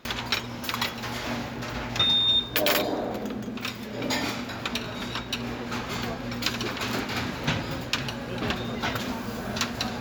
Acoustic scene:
restaurant